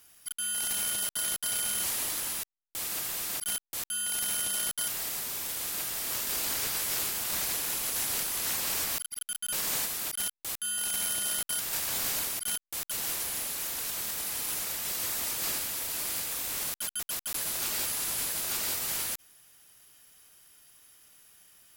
Bad com link sound
A standard distorted communication link with static dips in sound.
communication, frequency, interference, link, noise, radio, signal, static